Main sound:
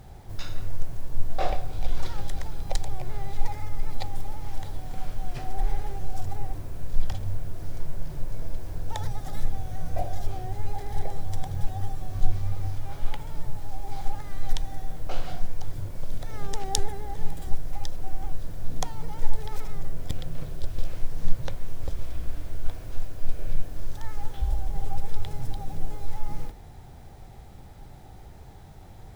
mosquito